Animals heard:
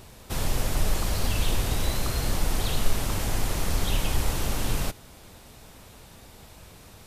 Eastern Wood pewee, Red-eyed Vireo